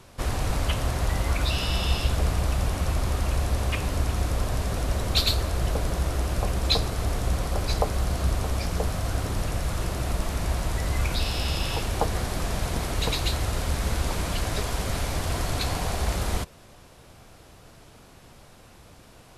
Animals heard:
Red-winged Blackbird